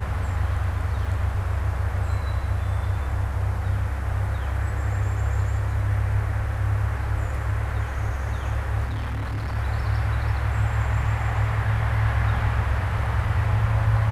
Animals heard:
Black-capped Chickadee, Common Yellowthroat, Northern Cardinal, Song Sparrow